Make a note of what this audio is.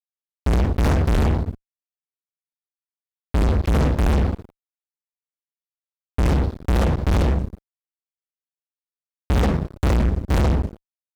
door wood bang on aggressively various